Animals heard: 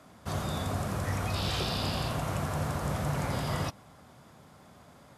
Red-winged Blackbird